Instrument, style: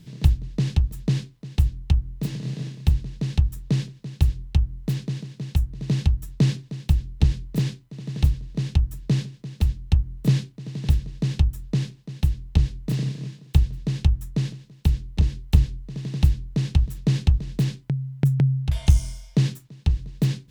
drum kit, rock